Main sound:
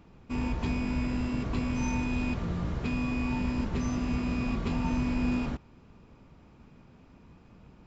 slide rail